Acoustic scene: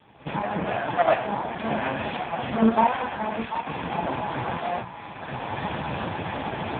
crowded indoor